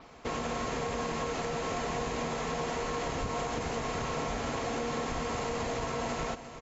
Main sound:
fan